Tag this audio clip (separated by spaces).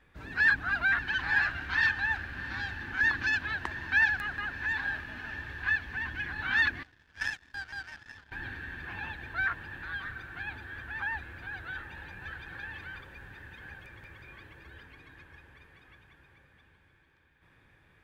chen-caerulescens snow-geese